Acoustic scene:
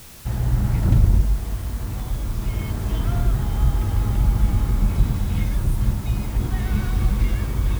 car